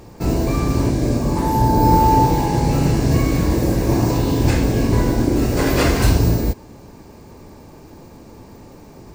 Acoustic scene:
elevator